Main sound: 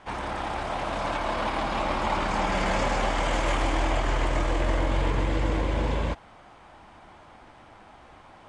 truck